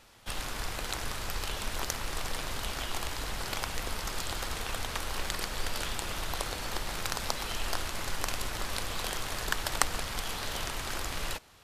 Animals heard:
Eastern Wood pewee, Red-eyed Vireo